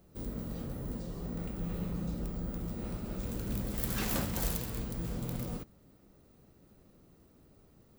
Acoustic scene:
elevator